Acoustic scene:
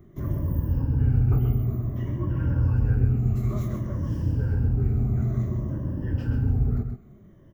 bus